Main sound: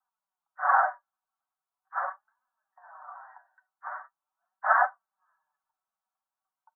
sniff